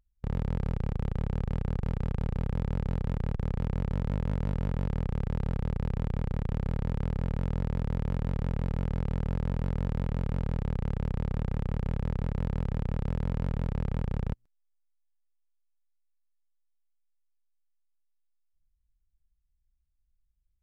02 LowOsc Rough
This is a 30-second long steady oscillation using the lowest end of the theremin. Tonal and wave form settings were set for a "grainy/sawtooth" feel. Great for creating a rumbling, ugly oscillations, psycho sounds. Twist and tweak it and bend it to your will!
Every effort has been made to eliminate/reduce hum and distortion (unless intentionally noted).